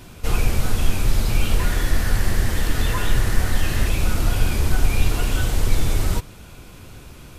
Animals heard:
American Robin, Canada Geese, Red-eyed Vireo